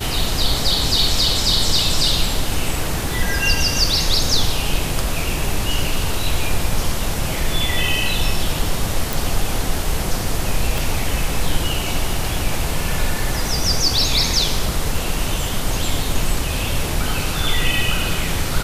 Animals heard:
American Crow, American Robin, Blackburnian Warbler, Blue-headed Vireo, Chestnut-sided Warbler, Ovenbird, Wood Thrush